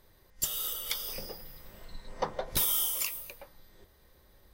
Pneumatic sound effect of screen printing machine
Sound of the pneumatics of a screen printing machine.
industrial, pneumatic, pneumatics, screen-printing, sound-effect